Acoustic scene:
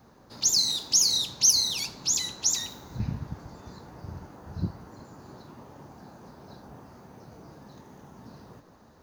park